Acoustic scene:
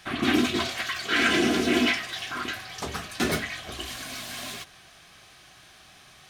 restroom